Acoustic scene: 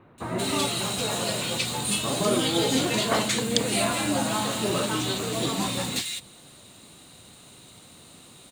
crowded indoor